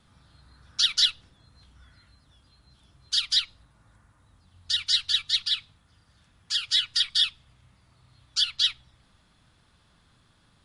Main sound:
bird chirp